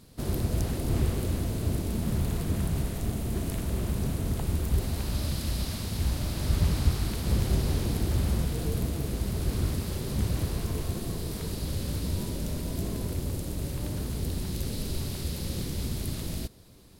Howling winter storm ambient sounds:
Imagine you are warm and cosy in your bed listening to the howling wind and heavy snow outside. These winter sounds are the perfect background for sleeping and relaxing. Enjoy mother nature at her best!
My own recording is mixed with the following sounds:
I have editing and mixing these sounds together.
(Thank you all for the beautiful sounds).